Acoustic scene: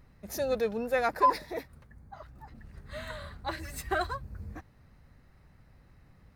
car